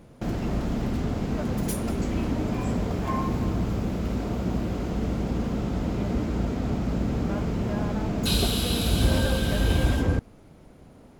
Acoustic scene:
subway